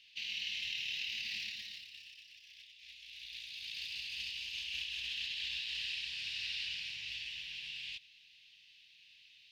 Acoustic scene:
residential area